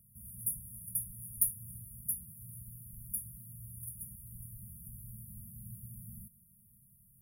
What I thought was aluminum but turned out to be plastic packaging container from the slats in the legendary vertical blinds as a .177 caliber steel ball bearing passing through it from around 30 feet away recorded with a Samson USB microphone direct to cool edit on the laptop.